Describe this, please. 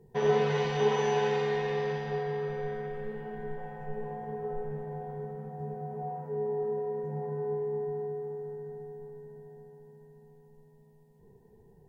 smaller Wind gong, strikes and small crescendo passage
music, wind, gong, healing